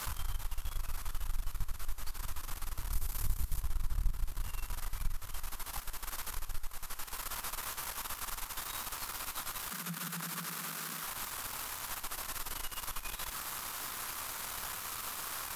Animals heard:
Dusky Flycatcher, Hermit Thrush